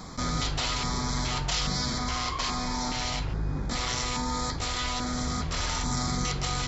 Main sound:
slide rail